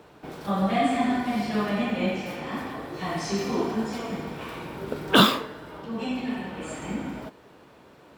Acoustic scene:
subway station